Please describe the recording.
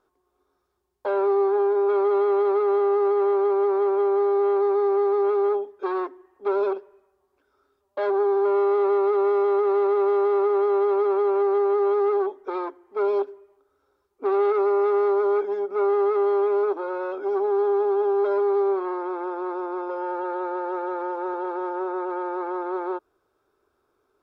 morning azan
Place: Bereske, Tatarstan, Russan Federaton.
Date: August 2012.
village, azan, human, nature, field-recording, voise